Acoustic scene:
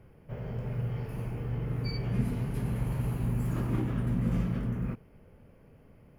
elevator